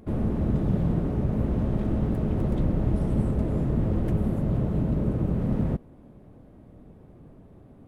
110810-bye bye wild car park
10.08.2011:eleventh day of ethnographic research about truck drivers culture. Entry from the wild car/truck park in Bajle in Germany. Noise made by truck engine, swoosh of converter, German radio, navigation signals, sighing truck driver.